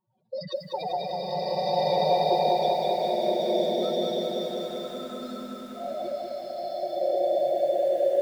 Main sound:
throat clearing